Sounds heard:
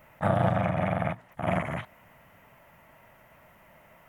growling, dog, domestic animals and pets, animal